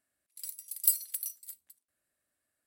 Keys Jingling 2 2
Lock, Keys, Door, Real, Foley, Key, Design, Rattle, Jingling, Recording, Jingle, Sound